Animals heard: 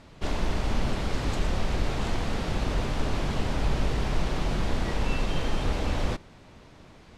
Hermit Thrush